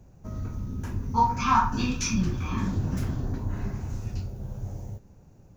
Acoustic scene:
elevator